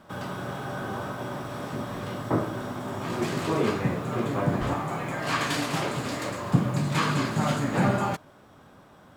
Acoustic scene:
cafe